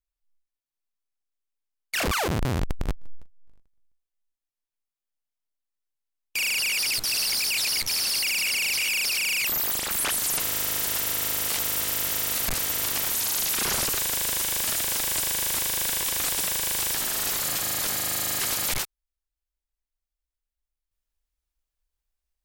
Cyber Noise - GrainSynth
Noise generated with GrainSynth